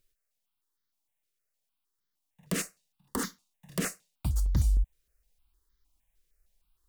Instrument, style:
drum kit, funk